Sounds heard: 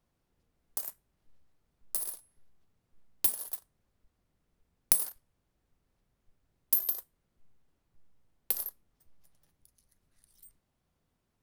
coin (dropping), domestic sounds and home sounds